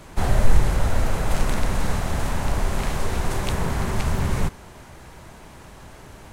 Hellerau wind 65
I made this recording while walking on a somewhat stormy night in Hellerau in September 2008. Many unexpected sounds intruded including my novice use of the microphone. I used the M-Audio Mk-II Digital
crickets, tram-bypass, footsteps, strong-wind, jet-landing, autobahn